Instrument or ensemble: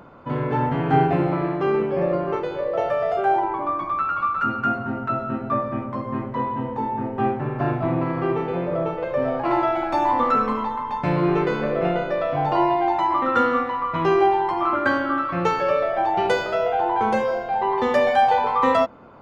solo piano